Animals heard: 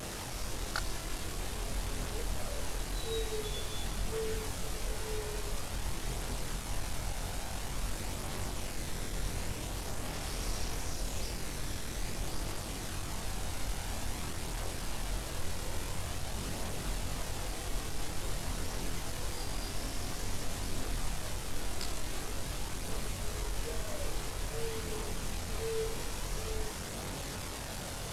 Black-capped Chickadee, Black-throated Green Warbler, Mourning Dove, Northern Parula